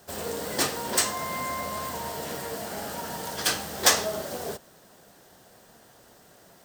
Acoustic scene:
restaurant